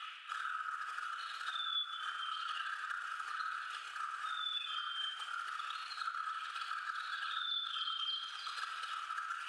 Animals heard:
American Crow, Black-capped Chickadee, Red-eyed Vireo